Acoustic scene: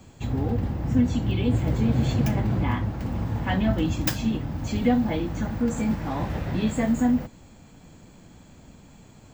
bus